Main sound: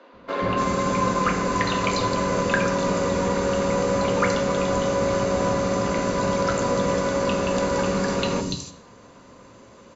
pump